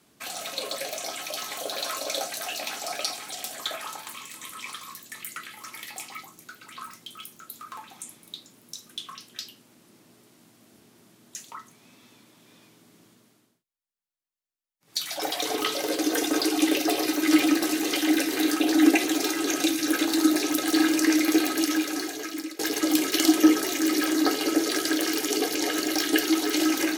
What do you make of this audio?
Male, urinate, piss into toilet bowl, 2x
Male long piss urinate into toilet bowl. I was drunk XD